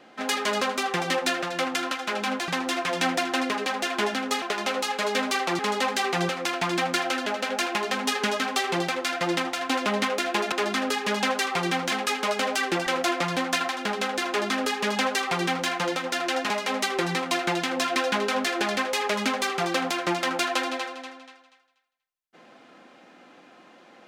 Trance Pluck 2 (185 BPM)
Another one made in Serum
DJ, 6x6, Records